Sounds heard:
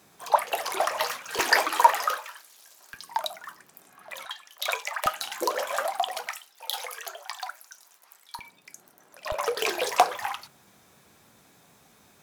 drip, trickle and dribble, bathtub (filling or washing), breathing, splash and splatter, respiratory sounds, liquid, pour, domestic sounds and home sounds